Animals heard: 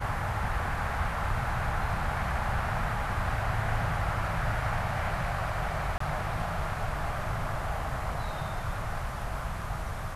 Red-winged Blackbird